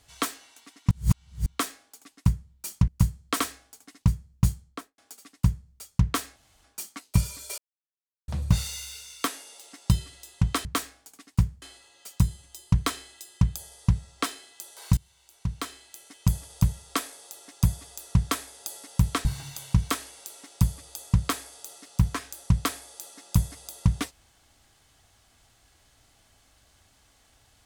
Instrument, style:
drum kit, rock